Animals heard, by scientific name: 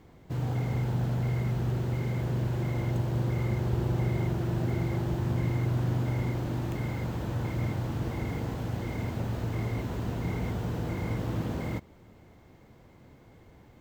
Oecanthus rileyi